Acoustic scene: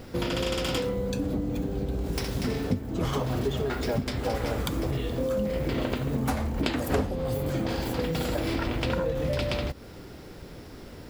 restaurant